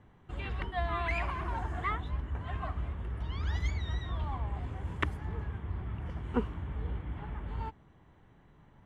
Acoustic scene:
park